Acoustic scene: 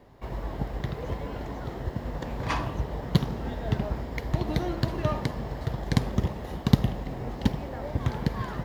park